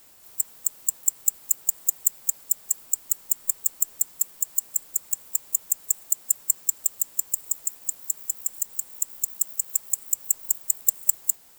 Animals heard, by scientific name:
Decticus albifrons